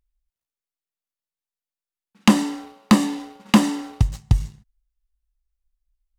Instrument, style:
drum kit, funk